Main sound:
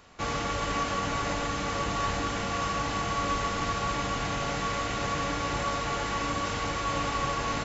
fan